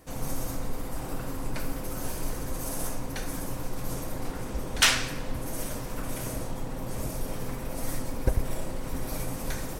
Sound produced when the printer does not print, the printer is in sleep mode. This sound was recorded in the library of UPF in a silent environment and the recorder was near to the source.
campus-upf, mode, printer, sleep, UPF-CS13